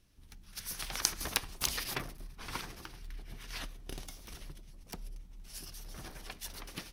Paper handling
Picking up and handling various pieces of paper and mail